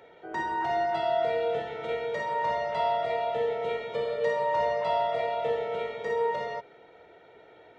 Weird Piano/Synth Snippet
synth, weird, piano, piece